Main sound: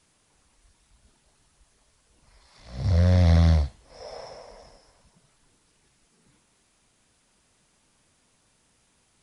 snoring